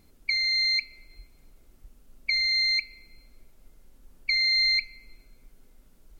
Beeping Danger
Beep, Beeping, Boop